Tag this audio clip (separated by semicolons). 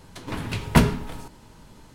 industrial; machine; mechanical